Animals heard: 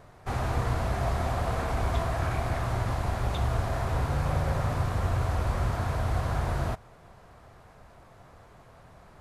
Red-winged Blackbird